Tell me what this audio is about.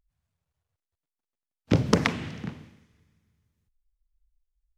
Body falls
An actor collapsing on a stage floor. Mostly thud, not much clothing noise.